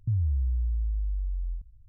bassdrop01short
This is a simple but nice Bass-Drop. I hope, you like it and find it useful.